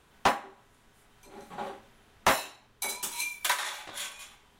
Various sounds from around my kitchen this one being dishes rattling
crash, dishes, kitchen